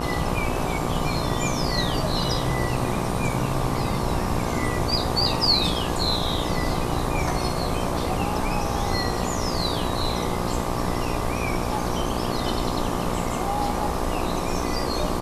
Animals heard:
Rufous-collared Sparrow, Yellow-backed Oriole